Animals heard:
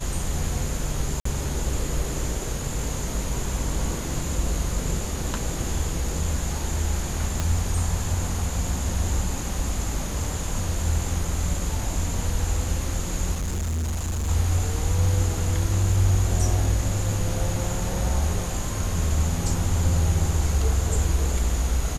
Rufous-capped Warbler